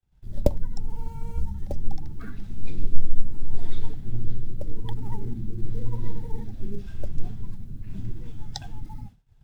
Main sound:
mosquito